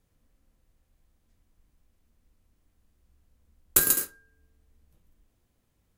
used a ZOOM H6 to record several coins, which i dropped in a ceramic bowl. Handy for toiletladies ;)